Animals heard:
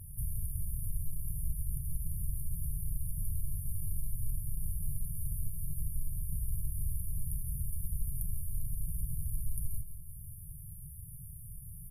Chestnut-sided Warbler, Wood Thrush